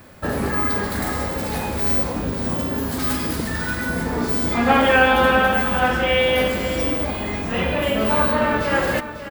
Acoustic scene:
cafe